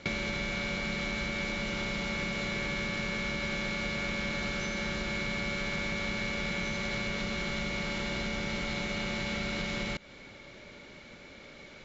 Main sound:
pump